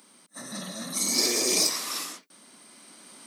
A powerful low pitched voice sound effect useful for large creatures, such as orcs, to make your game a more immersive experience. The sound is great for attacking, idling, dying, screaming brutes, who are standing in your way of justice.
fantasy, gamedeveloping, gaming, arcade, indiedev, sfx, indiegamedev, Orc, Voices, Talk, games, vocal, low-pitch, RPG, monster, deep, brute, male, videogame, game, Speak, voice, gamedev, videogames, troll